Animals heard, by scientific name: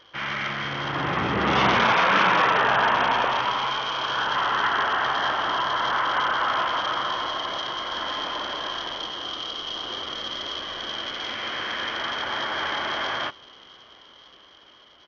Platycleis intermedia